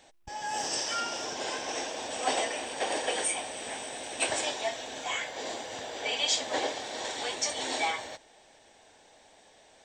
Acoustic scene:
subway